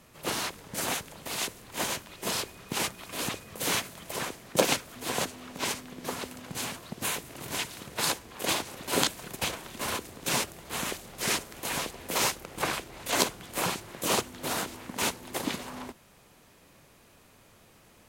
soupani nohama po zasnezene silnici
shuffling along a snowy road
footsteps, shuffling, snow, walk, walking